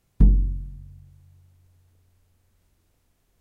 Nagra ARES BB+ & 2 Schoeps CMC 5U 2011.
bass drum hit on the hand
drum, bass, hand